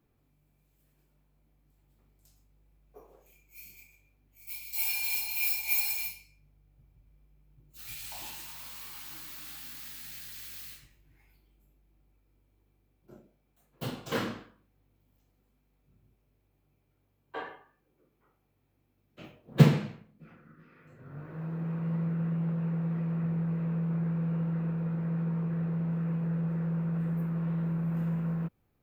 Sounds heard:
cutlery dishes, microwave, running water